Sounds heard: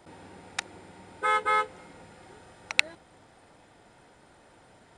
vehicle horn and car horn and honking, car, motor vehicle (road), vehicle, alarm